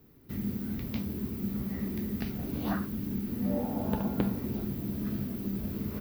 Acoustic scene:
elevator